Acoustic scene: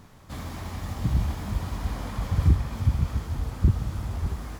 residential area